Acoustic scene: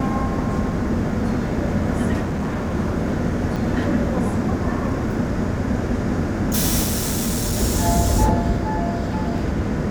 subway